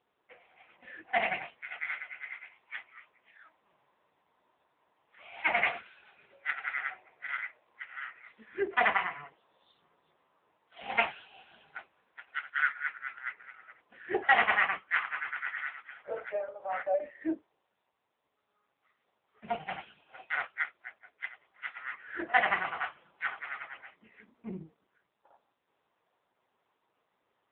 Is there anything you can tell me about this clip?
Horrifying Laughing
One of the most haunting sounds that I have ever captured. I got on the bus one day and didn't notice anyone on there when I sat down, and then a few moments later, I started hearing this sound. I was confused as to what to do. Do I turn around and look at this laugh-er in the face? What would a person laughing like this do to me if I looked at them? How could a person even laugh like this? It doesn't sound physically possible. As more and more people got on the bus, I saw nobody looking in his direction either. Am I maybe imagining this sound? IS THERE A TINY MANY LAUGHING IN MY HEAD?
Upon leaving the bus, I looked back and couldn't tell who must have made the sound, but regardless, it still literally shakes me a bit hearing this audio.
Recorded with an Android phone and edited in Audacity